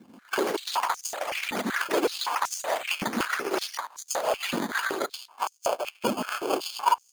Master Kazoo player Cartoon Kevin improvising in front of a cheap Radio Shack clipon condenser.